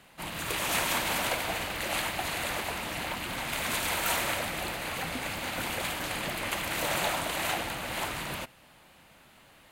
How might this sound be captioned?
A recording from the shore of the island Suomenlinna. Recorded during a calm evening.